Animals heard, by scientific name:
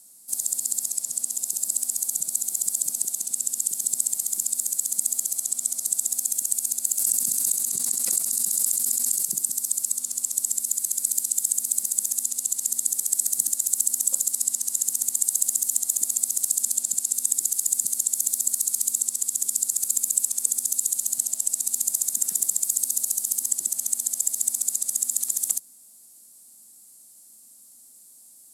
Omocestus viridulus